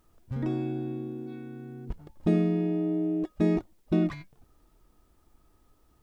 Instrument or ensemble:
acoustic guitar